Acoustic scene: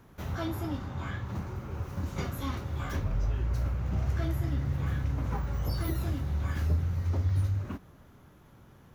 bus